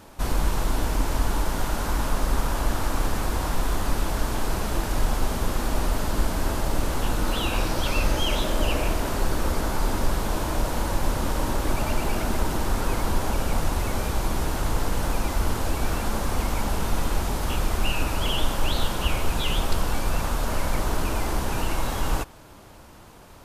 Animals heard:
American Robin, Black-throated Blue Warbler, Scarlet Tanager, Wood Thrush